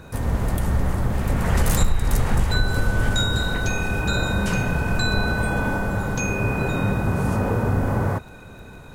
night wind 290312
29.03.2012: 12.30 a.m. Gorna Wilda street in Poznan/Poland. windy night in the balcony. Sound of blast of wind, dancing small-bells and flying over plane.
recorded from the balcony ground level. zoom h4n, no processing
small-bell, wind